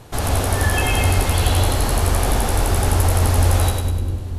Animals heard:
Wood Thrush